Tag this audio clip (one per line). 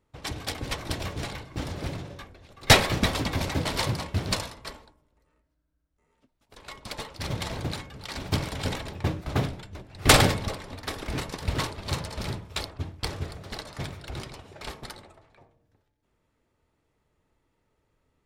metal
rattle
rollcage